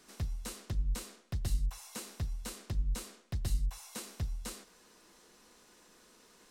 I created these perfect Drum Beat/loops using my Yamaha PSR463 Synthesizer, my ZoomR8 portable Studio, Hydrogen, Electric Drums and Audacity.
trap, rhythm, rap, techno, hip, Drum, dub, house, club, music, rock, beat, jazz, edm, loop, hop, step, bpm, hydrogen